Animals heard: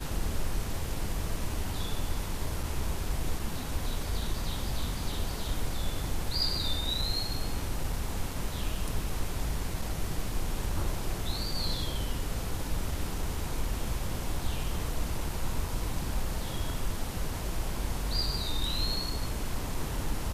Blue-headed Vireo, Eastern Wood pewee, Ovenbird